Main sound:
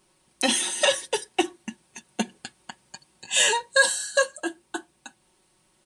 laughter